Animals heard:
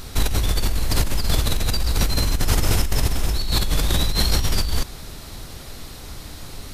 Black-throated Green Warbler, Eastern Wood pewee, Red-eyed Vireo, Winter Wren